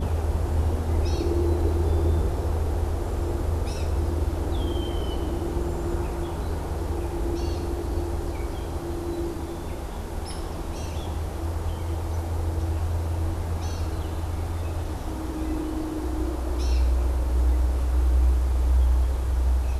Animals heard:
Gray Catbird, Red-winged Blackbird